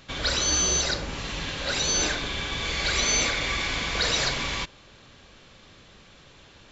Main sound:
slide rail